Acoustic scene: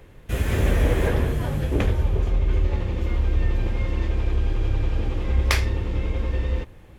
bus